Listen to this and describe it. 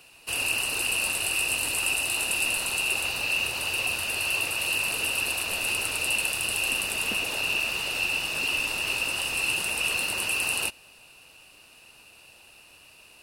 Night Stream and Clicking Crickets
A soundscape comprised of night insects and a flowing stream.
ambiance, clicking, crickets, field-recording, insects, nature, night, soundscape, stream, summer, urban